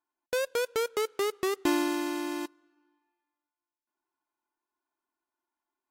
Dead 8bit
Dead/dying sound. Modulated synth playing chromatic digital dying sound.
dying, retro, arcade, lo-fi, 8-bit, Dead, chiptune